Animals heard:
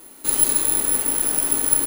Black-throated Green Warbler, Ovenbird